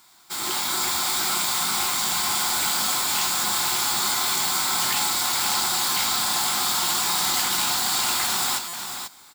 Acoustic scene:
restroom